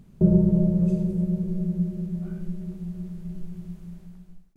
efan grill - airy metallic hit
An electric fan as a percussion instrument. Hitting and scraping the metal grills of an electric fan makes nice sounds.